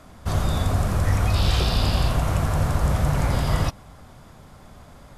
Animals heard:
Red-winged Blackbird